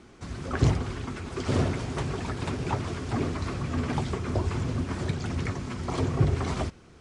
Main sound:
ship or boat